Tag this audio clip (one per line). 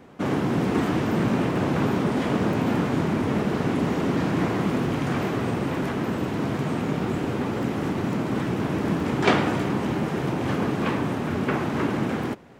door
storm
shake
rattle
wind
gate
gust
wood
barn
country